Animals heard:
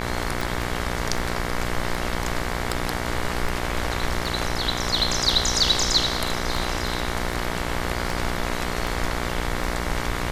Eastern Wood pewee, Ovenbird